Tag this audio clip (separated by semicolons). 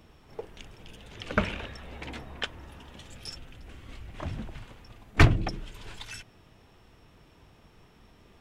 car; close; closing; door; driver; driving; open; opening